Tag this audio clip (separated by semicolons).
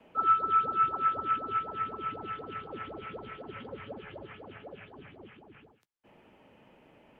one-shot; instrument; metal